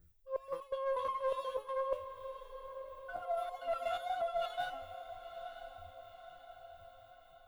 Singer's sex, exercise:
female, long tones